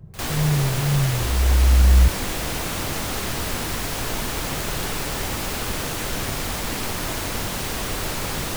130 super grumble bass 04
super sub grumbly bassline